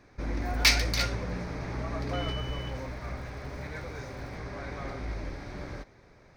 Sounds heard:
bus, motor vehicle (road), vehicle